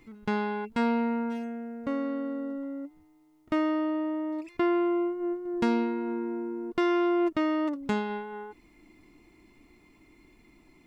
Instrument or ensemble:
acoustic guitar